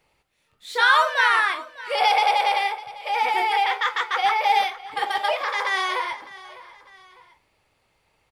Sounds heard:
laughter, human voice